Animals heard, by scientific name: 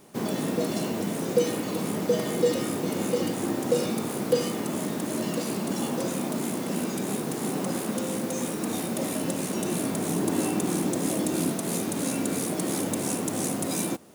Chorthippus mollis